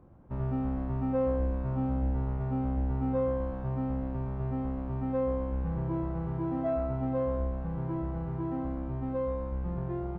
Arpeggio melodies with the Helm OZ Prarie Arp synth. Sequenced in Ardour with automation over several synth parameters.